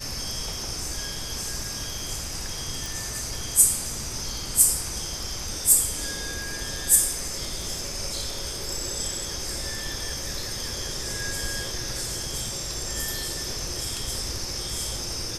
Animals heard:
Cinereous Tinamou, Little Tinamou